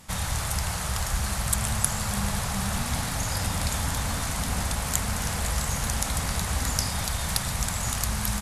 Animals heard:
Black-capped Chickadee